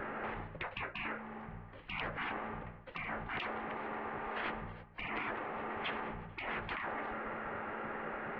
Chopping Salad Knife
recorded on a Sony PCM D50